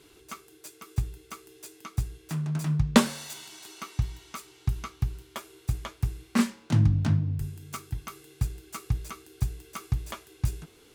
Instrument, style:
drum kit, latin